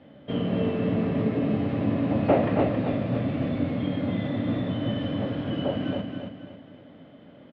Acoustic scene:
subway